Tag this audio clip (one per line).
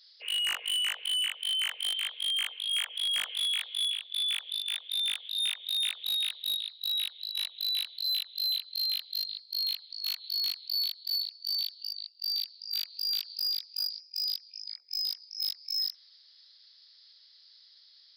abstract
freaky
glitch
hallucination
noise
scary
spooky
wave
weird